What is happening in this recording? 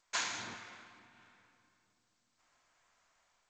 A Bushmaster's bolt being released.